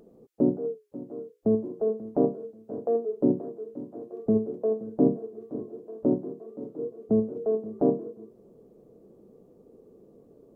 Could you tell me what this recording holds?
85 - another synth
It´s an classic Synth made with a Flanging Delay. It was made in Bitwig Studio by using Absynth 5. The Tempo is at 85 bpm, also usable like a Loop - like the most of my Sounds
Chords, Flanger, Synth